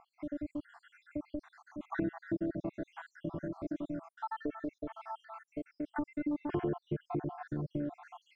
Sadnes piano vox.
edited in Ableton live,Kontakt synth.